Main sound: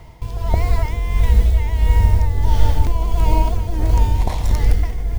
mosquito